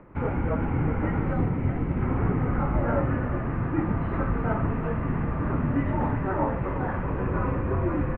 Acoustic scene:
subway